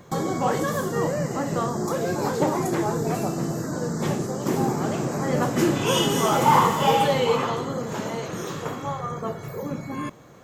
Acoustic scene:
subway